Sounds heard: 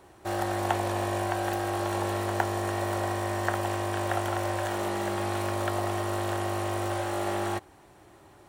coffee machine